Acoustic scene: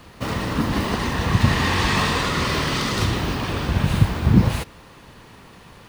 residential area